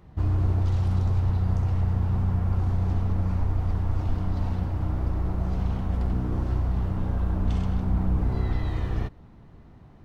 These are several cannon shots as recorded outside my window from an airshow at a nearby airport. The mic was a large diaphragm condenser modded by Michael Joly Eng. Format is mono, 44.1/24
army, gun, shots, cannon